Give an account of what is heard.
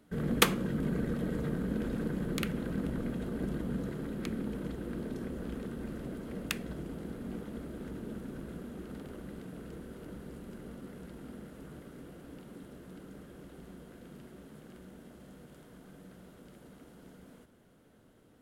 Son d’une bouilloire électrique. Son enregistré avec un ZOOM H4N.
Sound of a kettle. Sound recorded with a ZOOM H4N Pro.